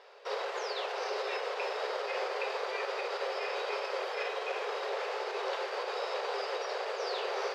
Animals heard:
Rufous-collared Sparrow